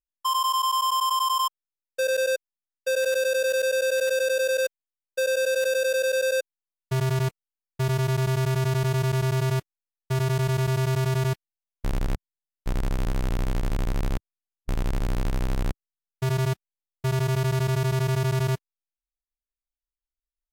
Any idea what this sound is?
8bit vocal synth
In many classic video game titles, scrolling text is accompanied by a somewhat annoying repetitive beeping noise. This is a collection of 8-bit vocal synths that I created.
vg, old, synthysis, video-game, sawtooth, old-game, square, fx, sound-fx, 8-bit, rpg, synth, vocal, 8bit, reeating-note